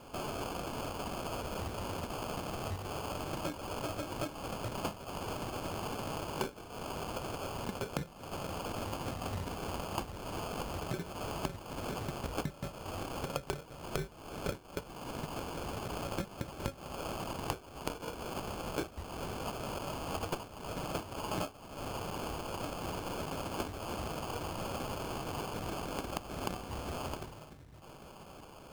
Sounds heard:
cutlery dishes, running water